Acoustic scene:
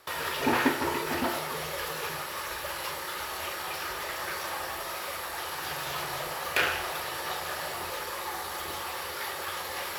restroom